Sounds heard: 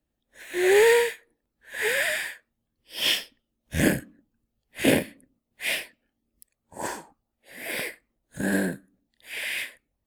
hiss